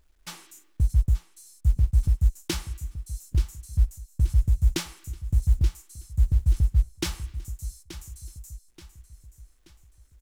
On Rd Bruce 2
Taken from a our On road Bruce project, made to go along with a slap base line. Mixed nicely
16-bar, hip-hop, kick, on-rd, On-Road, thumpy